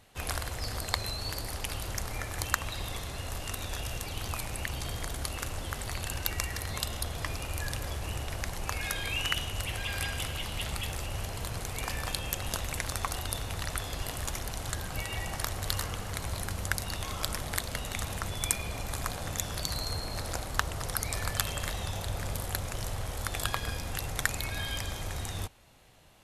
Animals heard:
Blue Jay, Great Crested Flycatcher, Wood Thrush